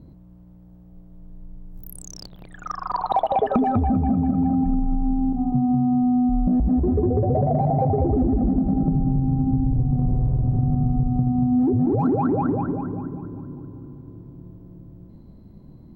sound fx
sounds that were created during a mixing session. I cut out my favorite samples.
filter, echo, delay, sweep, effect